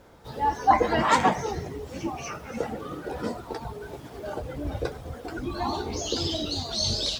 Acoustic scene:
residential area